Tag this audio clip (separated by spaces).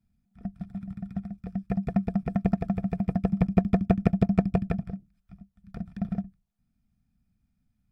c4 delphi pipe pipes plastic pvc rubber s1 s4 spring string